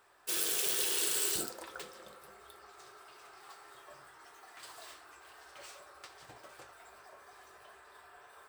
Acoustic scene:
restroom